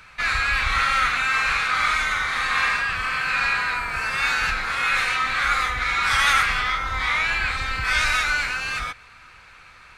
Murder Of Crows at Yellagonga
A loud and gregarious murder of crows! Recorded at Yellagonga Regional Park, Western Australia.
australia, birds, crows, field-recording, nature